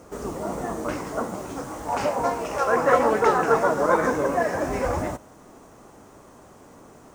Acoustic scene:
park